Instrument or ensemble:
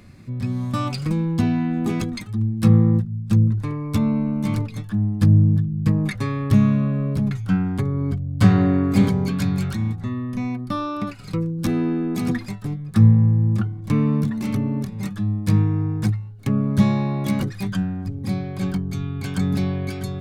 acoustic guitar